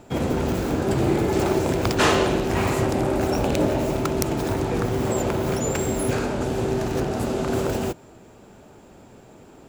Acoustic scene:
subway station